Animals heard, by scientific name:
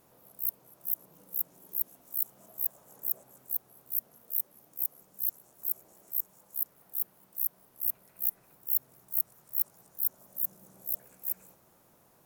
Zeuneriana abbreviata